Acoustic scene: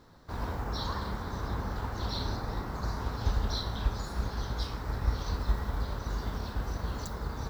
park